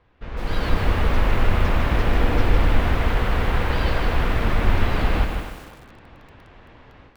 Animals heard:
Hawaii Amakihi, Japanese Bush Warbler